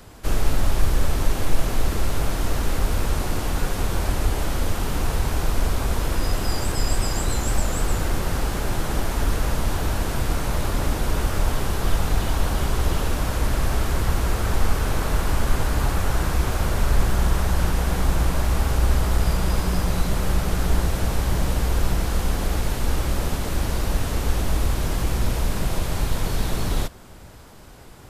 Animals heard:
Black-and-white Warbler, Black-throated Green Warbler, Ovenbird